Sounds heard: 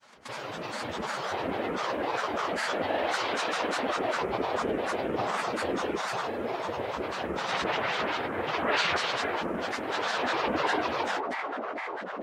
aircraft, vehicle